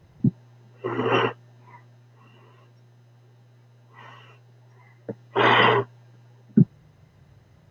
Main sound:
sniff